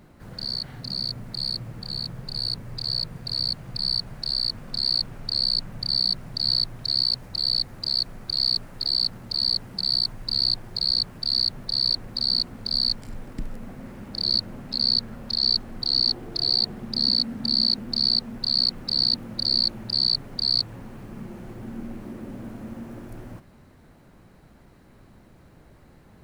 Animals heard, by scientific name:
Eumodicogryllus bordigalensis